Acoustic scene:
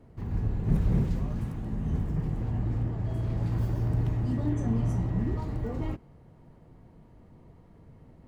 bus